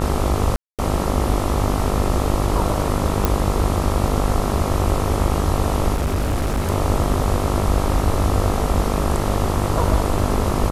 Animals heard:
Canada Goose